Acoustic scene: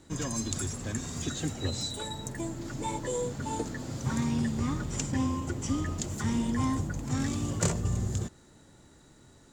car